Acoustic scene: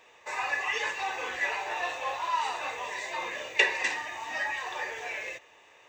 restaurant